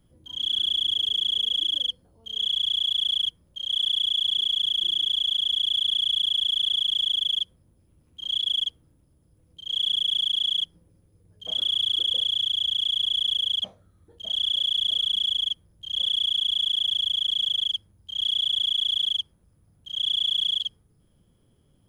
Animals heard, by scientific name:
Teleogryllus mitratus